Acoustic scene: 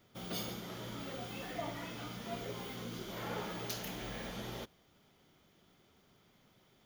cafe